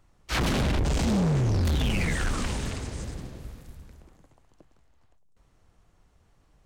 large alien structure exploding.